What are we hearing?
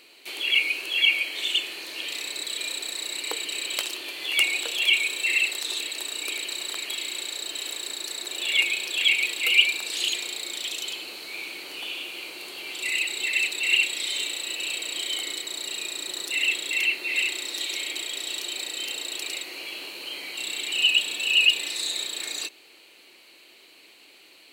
Recorded in early April 2012 at about 5:00 A.M. in a rural area. I used the Handy Zoom H4N with the internal built-in microphones.
ambience, birds, crickets, early-morning, field-recording, forest, katydid, nature, nature-scape, peaceful, pleasant, serene, sound-scape, spring, woods